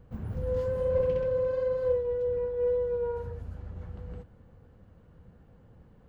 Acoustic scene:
bus